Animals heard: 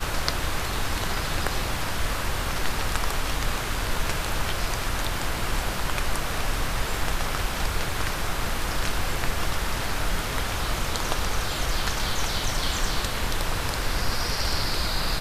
Ovenbird, Pine Warbler